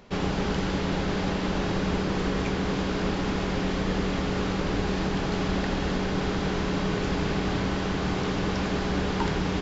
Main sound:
pump